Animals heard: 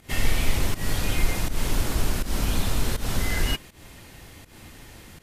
Wood Thrush